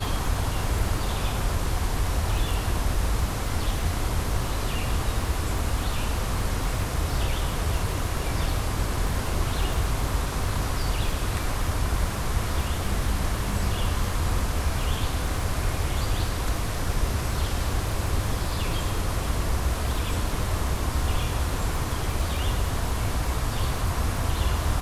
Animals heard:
Red-eyed Vireo